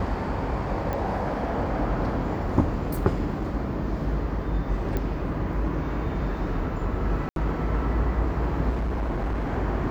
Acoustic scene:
street